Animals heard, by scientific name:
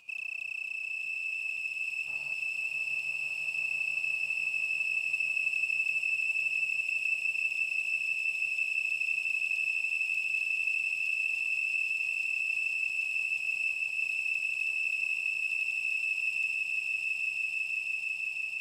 Oecanthus dulcisonans